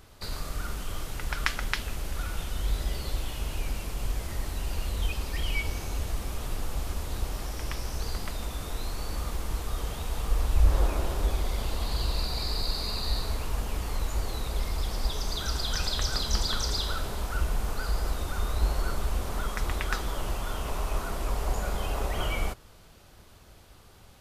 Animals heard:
American Crow, Black-throated Blue Warbler, Eastern Wood pewee, Ovenbird, Pine Warbler, Rose-breasted Grosbeak, Veery, Yellow-bellied Sapsucker